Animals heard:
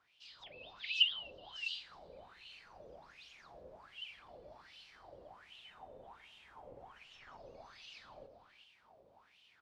Black-capped Chickadee, Black-throated Blue Warbler, Chestnut-sided Warbler, Mourning Warbler, Ovenbird, Red-eyed Vireo, Scarlet Tanager